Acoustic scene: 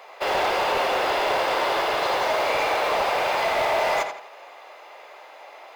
subway station